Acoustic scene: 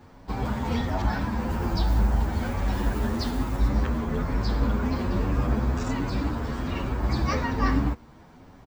park